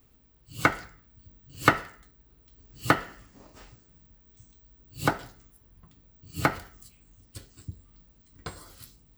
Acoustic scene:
kitchen